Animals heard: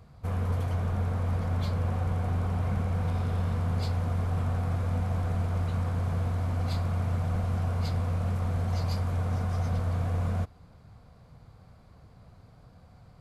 Red-winged Blackbird